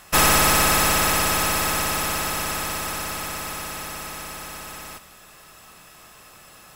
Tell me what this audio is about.
Alien teleport in operation
Technology, Teleport, Science-Fiction, Sci-Fi, Alien